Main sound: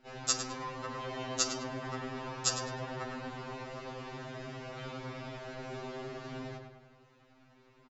valve